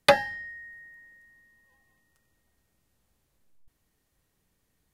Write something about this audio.
Hitting a metal gate with a wooden rod.